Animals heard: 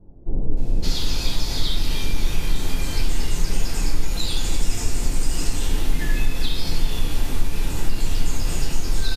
Blue Jay, Blue-headed Vireo, Ovenbird, Red-eyed Vireo, Tennessee Warbler, Wood Thrush